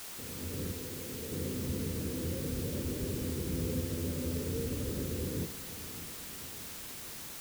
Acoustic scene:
subway station